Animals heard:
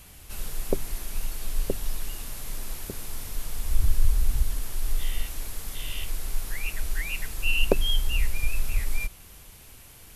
Chinese Hwamei